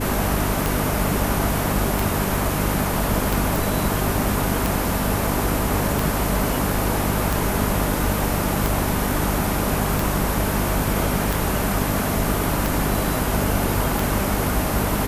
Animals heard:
White-crowned Sparrow, unidentified bird